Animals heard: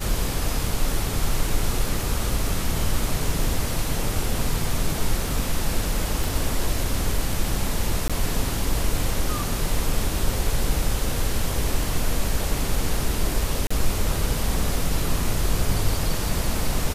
American Crow, Yellow-rumped Warbler